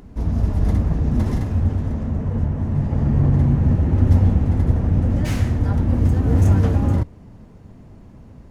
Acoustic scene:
bus